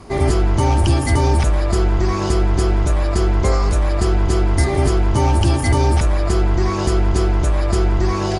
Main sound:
singing